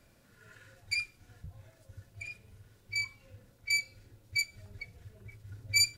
Door Sqeeks 2
This is squeaks from a wooden cabinet door.
Squeak, Metal, Door, Long